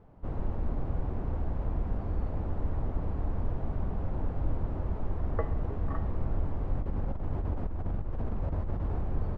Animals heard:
Black-throated Green Warbler